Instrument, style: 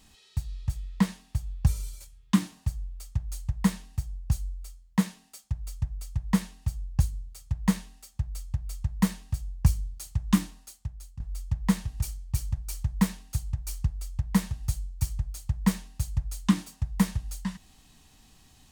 drum kit, rock